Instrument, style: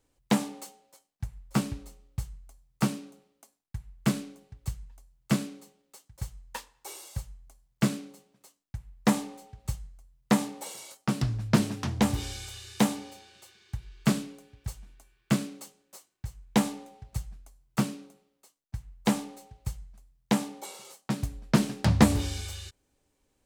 drum kit, soul